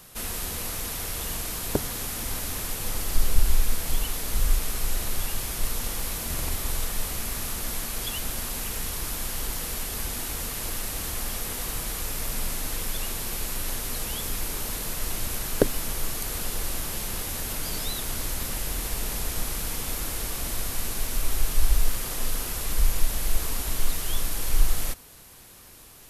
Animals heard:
Hawaii Amakihi